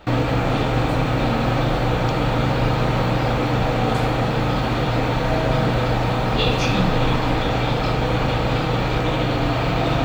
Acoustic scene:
elevator